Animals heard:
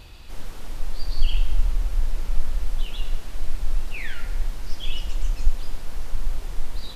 Hairy Woodpecker, Red-eyed Vireo, Veery